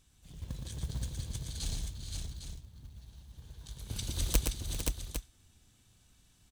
Raising and lowering blinds